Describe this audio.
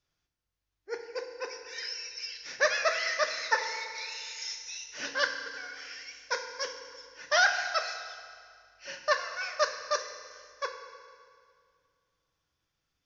hard or stupid laughing but real
laugh, laughing, laughter